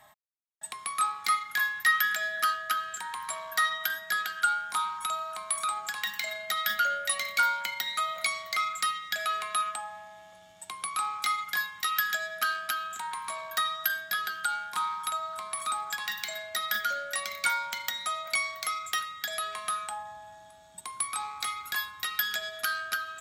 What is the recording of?
The sound of a 3 year old wind up toy, 7" high, a merry-go-round carousel with flying horses rotating while the music plays.